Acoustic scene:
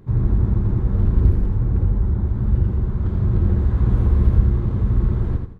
car